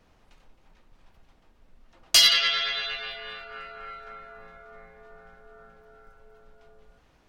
A metal bar on a string.